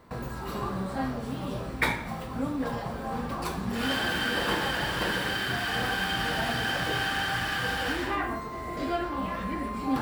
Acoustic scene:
cafe